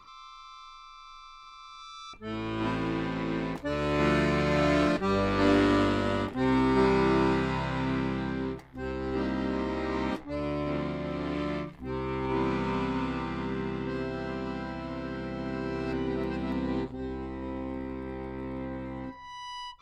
accordion melody 17
accordion studio recording
accordion, melody, recording